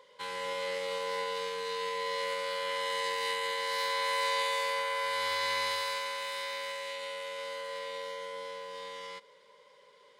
12-01-08. Monthly statewide siren test. Federal Signal Thunderbolt 1000T located on the corner of Ward Ave. and Ala Moana Blvd. Fairly low tone.
1000t, air, binaural, civil, defense, disaster, emergency, federal, hawaii, honolulu, hurricane, outdoor, raid, signal, siren, test, thunderbolt, tornado, tsunami, warning